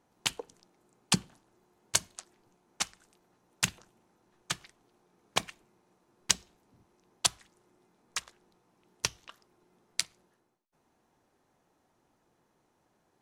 Multiple hits to a orange with a crowbar. Used for flesh smashing sound effect.